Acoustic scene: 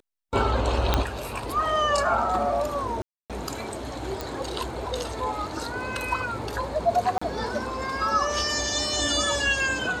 park